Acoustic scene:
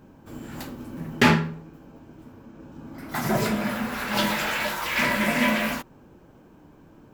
restroom